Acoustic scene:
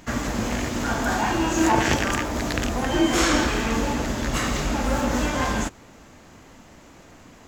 subway station